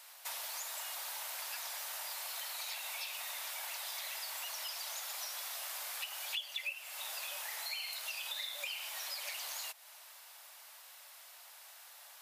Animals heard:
Common Bulbul, White-browed Robin-Chat